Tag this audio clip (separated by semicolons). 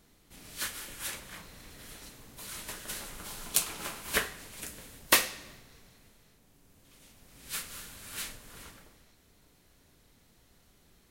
disposable; elastic; gloves; ktichen; rubber; stretching